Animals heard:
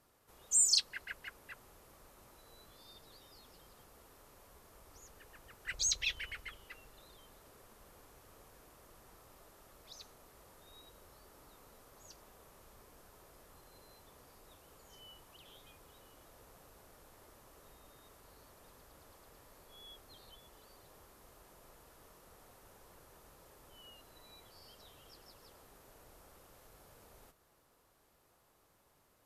American Robin, Hermit Thrush, White-crowned Sparrow